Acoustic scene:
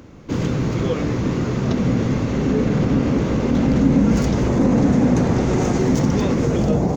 subway